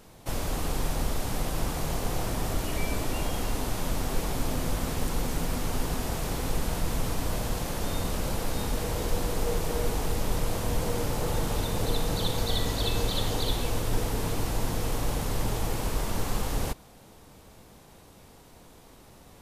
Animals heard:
Hermit Thrush, Ovenbird